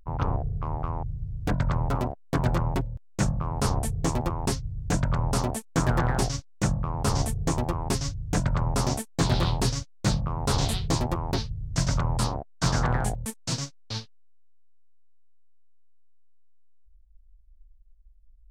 Another melody for a indie videogame or something
bso, gameboy